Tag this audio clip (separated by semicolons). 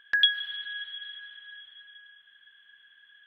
game; pick-up; object; item; diamond; note; coin